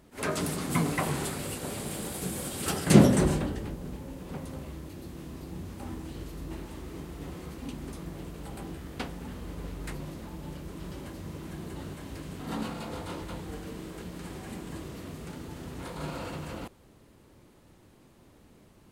closing elevator doors, moving elevator
An elevator in a hotel closing its doors, moving and opening doors again.
lift, door, close, elevator, open, ride, closing, hotel, move, opening, doors